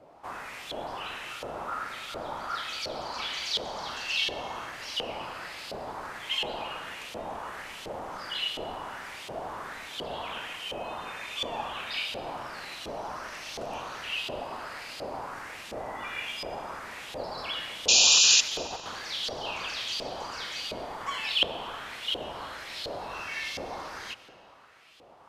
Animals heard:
American Crow, Black-throated Blue Warbler, Ovenbird, Pine Warbler, Red-eyed Vireo, Wood Thrush, Yellow-bellied Sapsucker